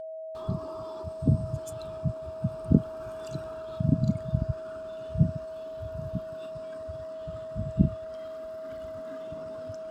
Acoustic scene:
park